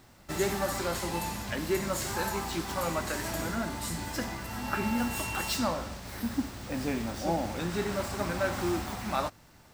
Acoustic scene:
restaurant